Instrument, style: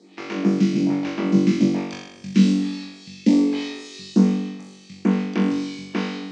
drum kit, blues